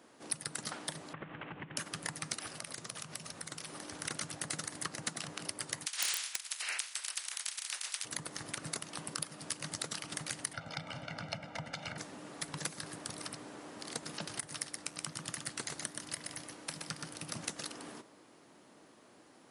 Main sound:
cough